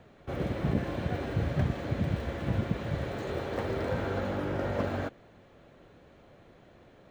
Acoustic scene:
street